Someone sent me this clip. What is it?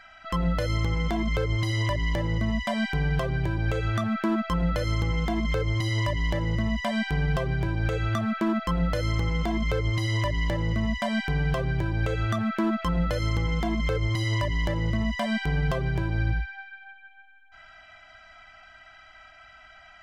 Tisserand-80thAsianDramatic
loop, movie, instrumental, ambience, jingle